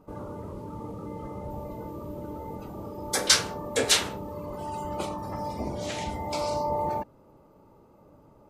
Otis elevator and malfunction door.